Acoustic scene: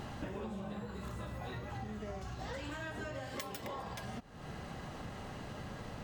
restaurant